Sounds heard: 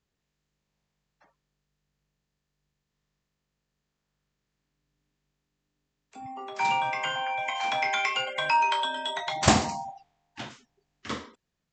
door open close, footsteps, phone ringing